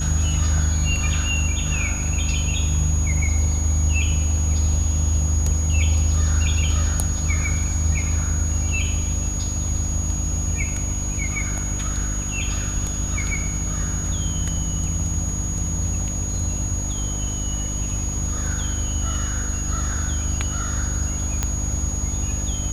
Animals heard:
American Crow, Baltimore Oriole, Common Grackle, Red-winged Blackbird